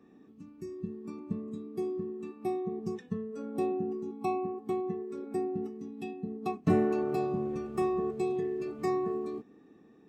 listen to the nature
chill, chilled, relax